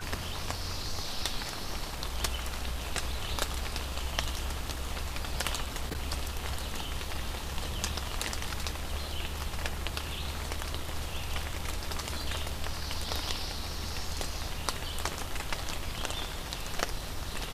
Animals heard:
Chestnut-sided Warbler, Red-eyed Vireo